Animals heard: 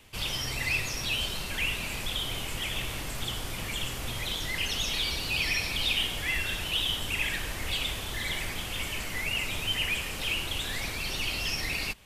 American Robin, Hermit Warbler